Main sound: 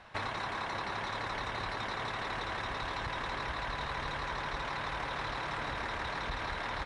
truck